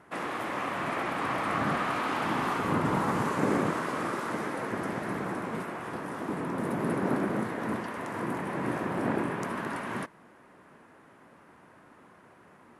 Cars passing by on a road while I'm cycling. Made with CanonLegria camcorder.
CanonLegria, cars, city, noise, road, traffic, transport, tyres